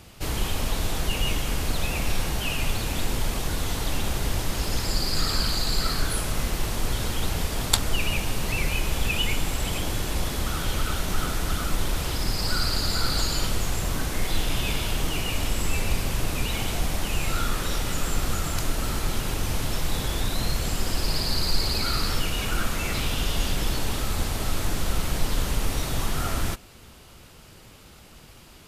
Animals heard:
American Crow, American Robin, Blackburnian Warbler, Eastern Wood pewee, Pine Warbler, Red-eyed Vireo, Red-winged Blackbird